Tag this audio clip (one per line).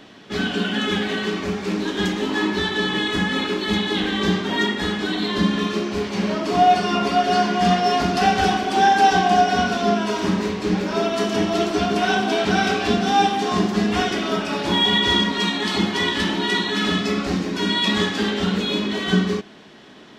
California
Field
Folklore
Guacamaya
guitars
Jarana
Jarocho
Mexico
n
Oakland
Playa
recording
Requinto
Son
Soneros
Strings
Tesechoac
Veracruz
Vicente
Voices